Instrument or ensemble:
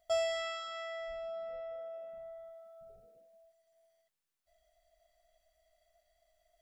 harpsichord